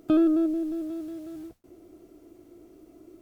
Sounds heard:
guitar, plucked string instrument, musical instrument, music